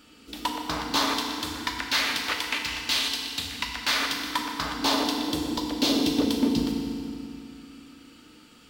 Remix Clap FX
A cool rhythm at 123 BPM.